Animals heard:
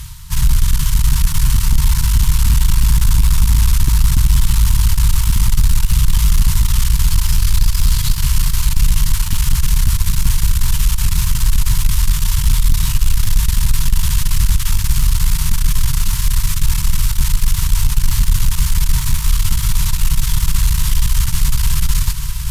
Common Yellowthroat